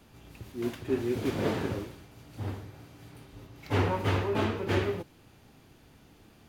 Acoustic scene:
restaurant